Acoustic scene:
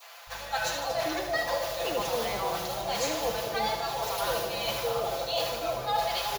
restaurant